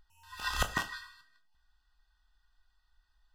Attacks and Decays - Double Hit 2
Noise reduction effect quite audible. Highly synthetic sounding with timbre changing throughout.
electronc, experimental, hit, spectral, synthetic